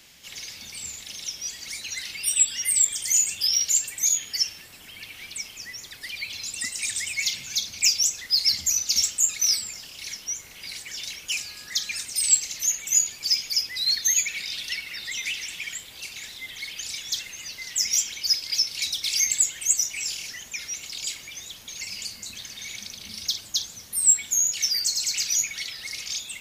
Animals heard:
Amethyst Sunbird